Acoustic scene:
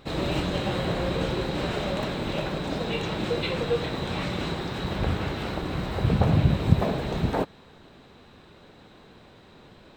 subway station